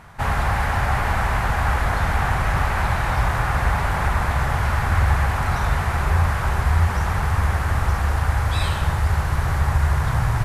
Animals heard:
Yellow-bellied Sapsucker